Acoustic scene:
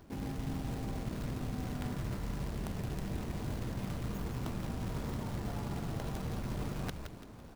subway